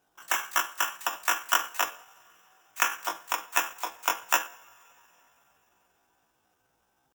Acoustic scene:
kitchen